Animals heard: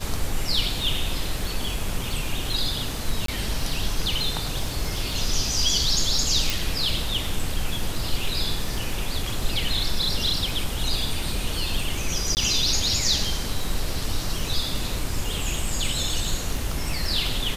Black-and-white Warbler, Black-throated Blue Warbler, Chestnut-sided Warbler, Mourning Warbler, Red-eyed Vireo